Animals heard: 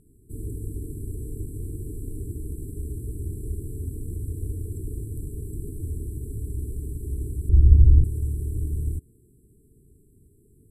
Eastern Towhee, Gray Catbird